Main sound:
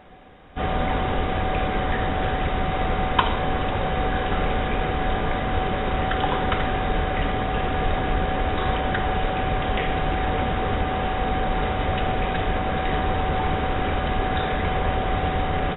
pump